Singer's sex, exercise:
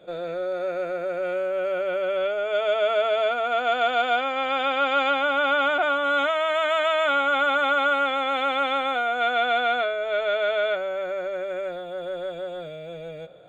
male, scales